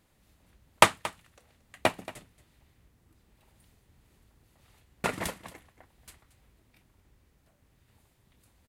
logs being thrown into basket
interior, logs, autumn